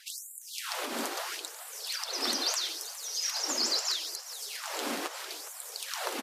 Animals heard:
Chestnut-sided Warbler